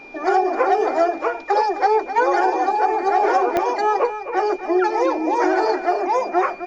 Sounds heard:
dog, domestic animals and pets, animal